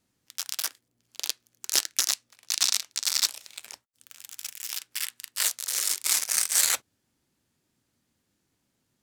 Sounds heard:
domestic sounds and home sounds